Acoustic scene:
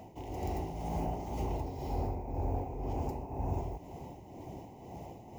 car